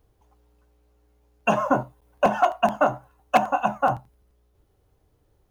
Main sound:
cough